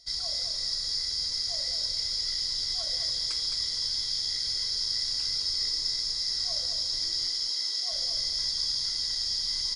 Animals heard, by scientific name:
Physalaemus cuvieri